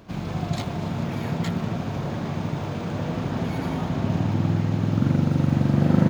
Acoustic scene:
street